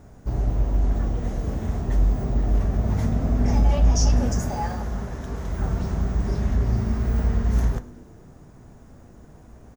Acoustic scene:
bus